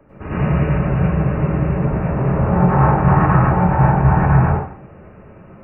slow dark granulated drone sound with lots of delay and reverb, not much low tones
spooky, dark, drone, menacing